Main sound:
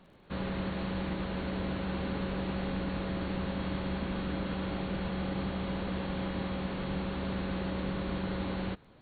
pump